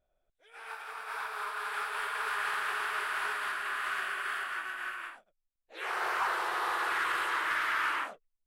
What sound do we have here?
A cyber version of jorickhoofd's scream of frustration 2 sound. Edited with Audacity.
Screams of frustration 2 by jorickhoofd
Plaintext:
HTML:
shouting, rage, voice, mad, cyborg, frustration, crazy, anger, insane, shout, scream